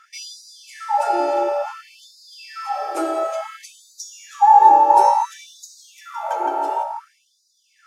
Ghostly music
this is a improvised musical interlude meant to produce a ghostly, shanty, enveloping feeling in the listener. This musical piece is performed on 4 lesser used instruments, recorded in Logic Pro.